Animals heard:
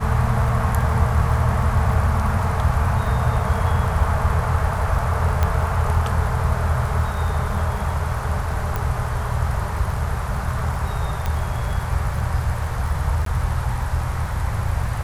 Black-capped Chickadee